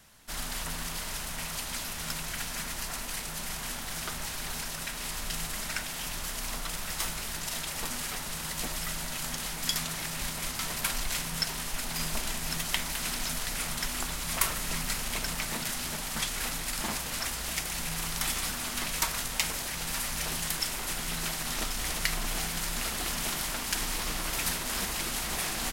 Heavy rain getting stronger under a roof
Recorded from a window of a farmhouse. You hear the heavy rain coming down in the garden, water dripping from the roof and the rain getting stronger. In the end there is a weird sound, maybe an airplane.
Recorded in Gasel, Switzerland.
raining, field-recording, drops, raindrops, atmosphere, dripping, ambiance, storm, ambient, soundscape, nature